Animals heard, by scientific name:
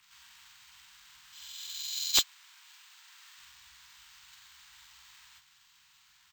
Poecilimon obesus